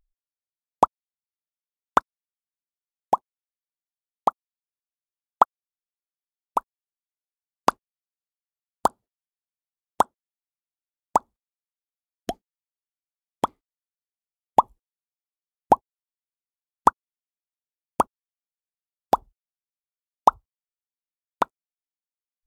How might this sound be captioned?
Bubbles Pop Mouth Lips Smack
Lips, universal-audio, UA, preamp, Pop, Bubbles, Smack, Mouth, sennheiser, studio-recording, shotgun-mic